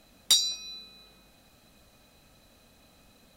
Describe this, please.
The sound of a teabag squeezer hitting the lid of an ornamental brass pot. It creates a generic "ding" sound. There is a small amount of static noise in the background.
Sounds slightly like a triangle I guess.
Recorded with a cheap PC Microphone.
brass, ding, lofi, metalic, noisy